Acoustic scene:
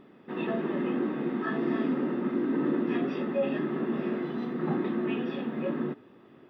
subway